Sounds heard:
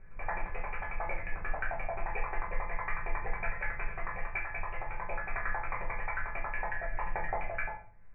liquid